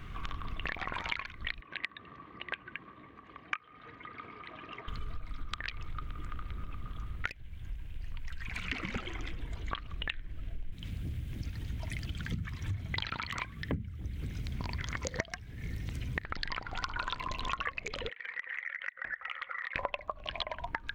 paddling in lake lbj 08232013 2
Noises recorded while paddling in lake LBJ with an underwater contact mic
aquatic, contact-mic, dripping, gurgling, rowing, underwater